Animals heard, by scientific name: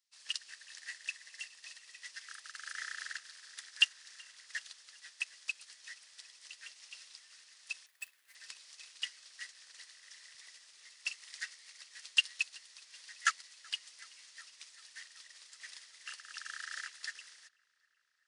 Boana bischoffi, Elachistocleis bicolor, Sphaenorhynchus surdus